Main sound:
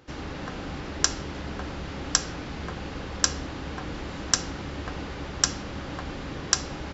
valve